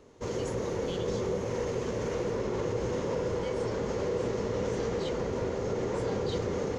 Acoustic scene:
subway